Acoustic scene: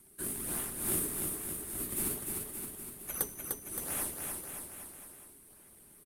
elevator